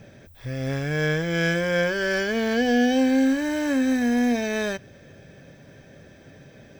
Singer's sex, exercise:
male, scales